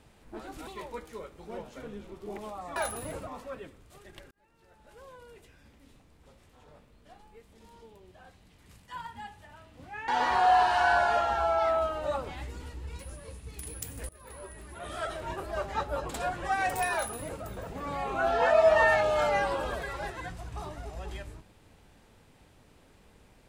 wedding guests
Guests at the wedding are expecting the newlyweds. Cheers. The rustle of the wrapper of the bouquets. Coins are poured onto concrete steps. Conversations in Russian.